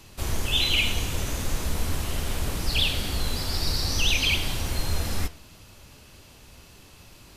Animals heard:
Black-throated Blue Warbler, Red-eyed Vireo